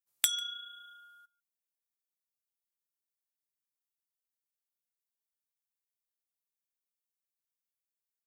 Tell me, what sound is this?
OWI Crystal class ping
crystal class being flicked
chime, crystal, ding, ping, ting